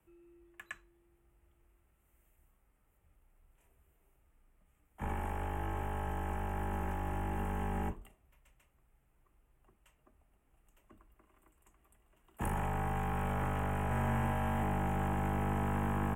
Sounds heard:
coffee machine